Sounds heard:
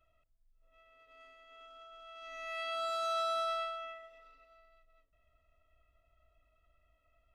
bowed string instrument, musical instrument, music